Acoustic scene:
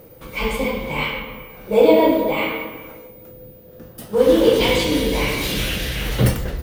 elevator